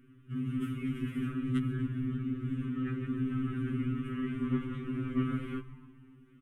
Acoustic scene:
subway